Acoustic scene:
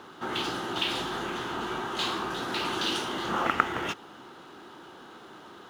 restroom